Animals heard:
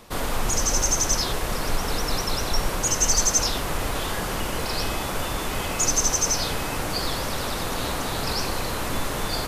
Dusky Flycatcher, Green-tailed Towhee, MacGillivray's Warbler, Mountain Chickadee, Mountain Quail, Red-breasted Nuthatch